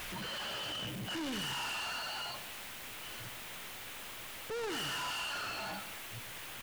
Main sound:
sigh